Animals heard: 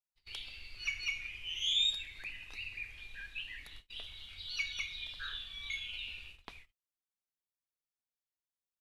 Hawaii Amakihi, Iiwi, Red-billed Leiothrix